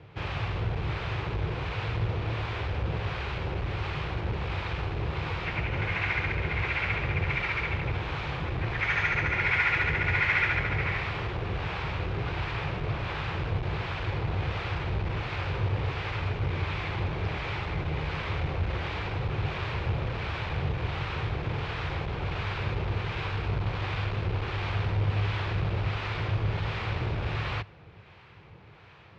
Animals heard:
Red-bellied Woodpecker